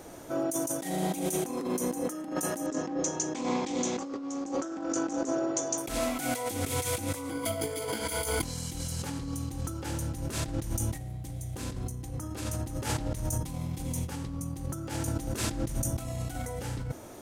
Exploration Song
A happy and adventurous ambient world song with exotic use of different instruments.
Hifi, suitable for professional projects.